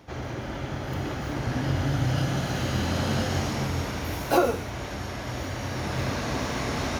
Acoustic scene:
street